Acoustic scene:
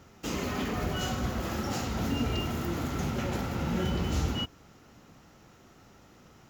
subway station